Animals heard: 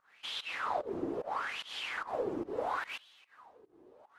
Mountain Chickadee, Red-breasted Nuthatch